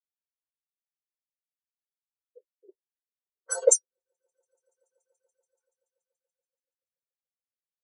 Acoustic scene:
kitchen